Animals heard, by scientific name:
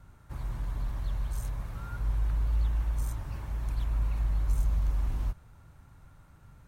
Chorthippus brunneus